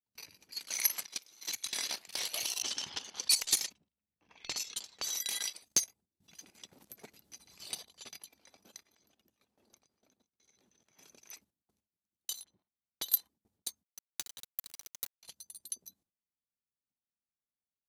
Glass remnants 02
Sifting through shattered glass. Field recorded and filtered through Sound Forge to remove unwanted noise.
break-glass, broken-glass, glass, Glass-break, glass-broken, glass-shatter, shatter, shatter-glass